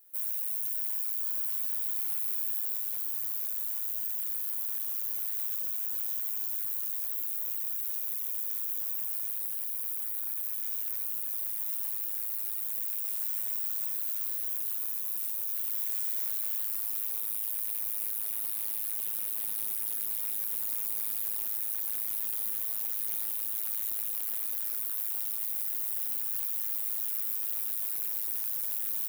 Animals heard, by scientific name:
Roeseliana ambitiosa